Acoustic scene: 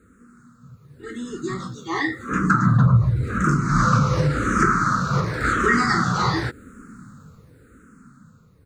elevator